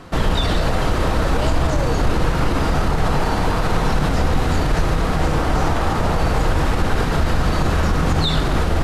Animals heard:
Boat-billed Flycatcher